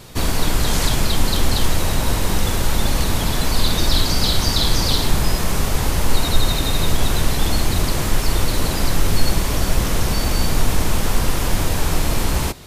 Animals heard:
Black-throated Green Warbler, Ovenbird, Winter Wren